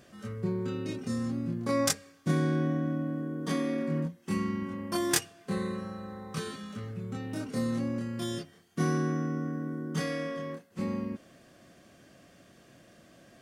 Acoustic Guitar 74bpm Bbm
smooth, trap, hiphop, chill, lofi, lo-fi, acoustic, hip-hop, guitar, loop, cool